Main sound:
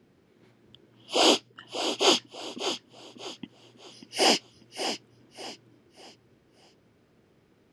sniff